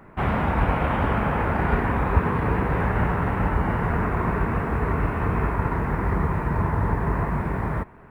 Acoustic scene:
street